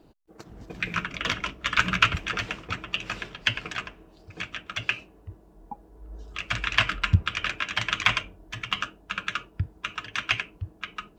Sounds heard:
keyboard typing